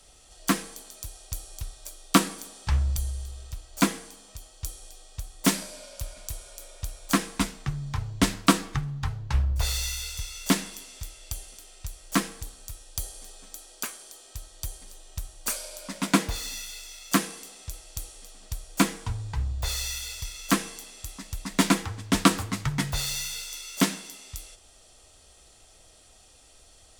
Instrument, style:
drum kit, blues